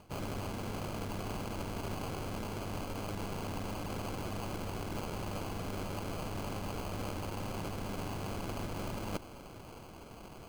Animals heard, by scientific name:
Leptophyes boscii